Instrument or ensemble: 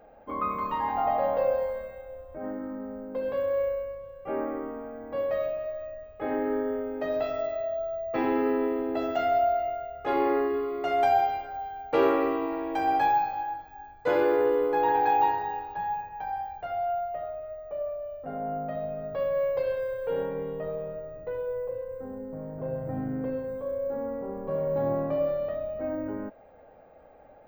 solo piano